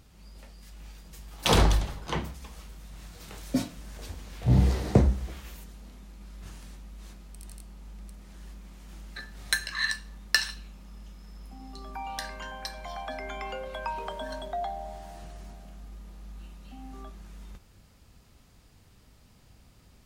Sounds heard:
cutlery dishes, phone ringing, window open close